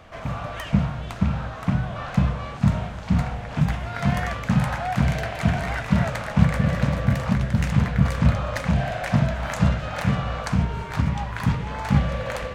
soccer crowd
A soccer game (or football) . The microphones were close to field-level so you may even hear kicking the ball sometimes as well as the players shouting to each other along with the roar of the crowd. Because the one team is called the Timbers, there is periodically the sound of a chainsaw. Recorded with a pair of AT4021 mics into a modified Marantz PMD661.
cheer, crowd, event